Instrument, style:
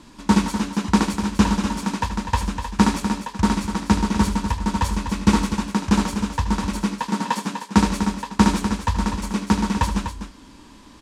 drum kit, latin